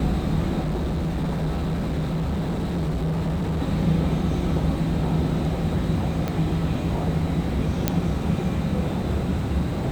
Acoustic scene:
subway station